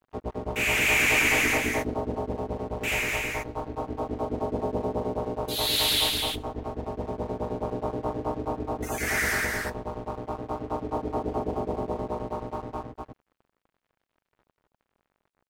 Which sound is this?
Machinery BL
Various artificially created machine or machinery sounds.
Made on Knoppix Linux with amSynth, Sine generator, Ladspa and LV2 filters. A Virtual keyboard also used for achieving different tones.
Factory, Machine, Machinery, Mechanical, SyntheticAmbience